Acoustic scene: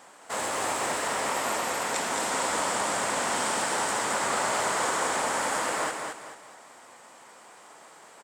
street